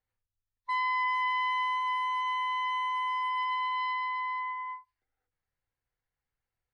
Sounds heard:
wind instrument and woodwind instrument, musical instrument, music